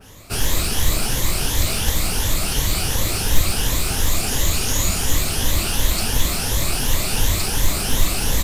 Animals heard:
Unknown